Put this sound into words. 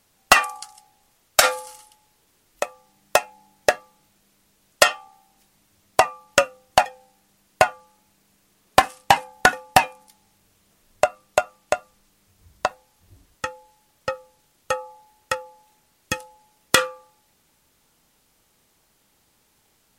Tapping, Pringles Can, A
Several taps and hits of a finger on the base of a Pringles can.
An example of how you might credit is by putting this in the description/credits:
Base, Bash, Hits, Metal, Pringles, Tap